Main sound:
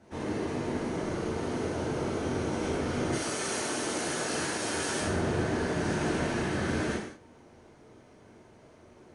waves